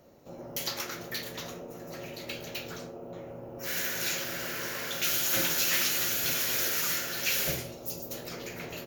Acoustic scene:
restroom